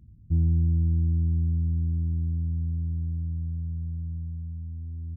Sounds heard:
bass guitar, guitar, plucked string instrument, musical instrument, music